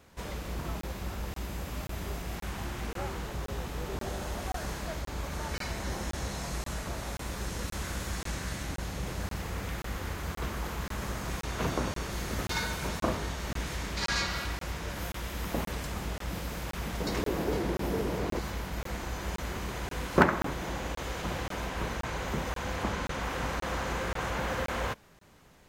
Evening ambience at the huge construction site in Moscow, Russia, different angle.
MS stereo recording made with Sennheiser MKH-418S & Sound Devices 788T - decoded to plain stereo.